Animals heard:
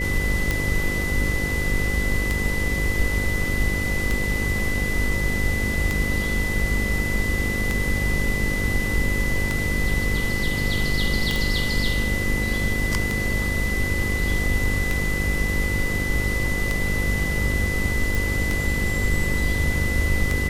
Golden-crowned Kinglet, Ovenbird, Yellow-bellied Flycatcher